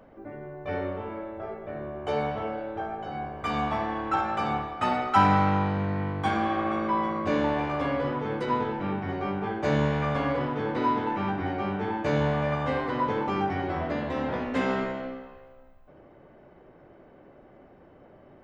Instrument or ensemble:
solo piano